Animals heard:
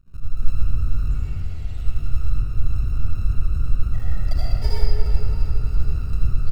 Black-throated Green Warbler, Hermit Thrush